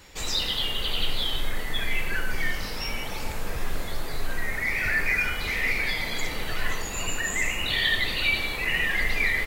May dawn chorus recording taken in Whichford Wood, Oxfordshire, 5am. Blackbird and deer barking prominent. Recorded with Olympus LS-10, Sennheiser K6/ME66 and Sound Devices MixPre.